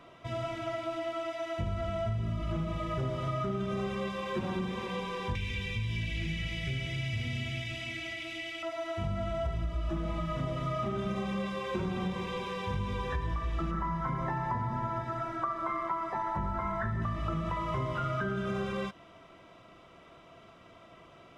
Mysterious Background Music Orchestra
Title: Mist Forest
Genre: Orchestra, Mysterious
Inspired by the Genshin Impact, this composition is best for a place that has an uneasy feeling or has a mysterious creature lurking by. This gives the listener or viewer insecurity.
atmosphere, background, music, mysterious, orchestra